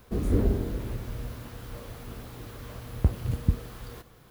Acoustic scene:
elevator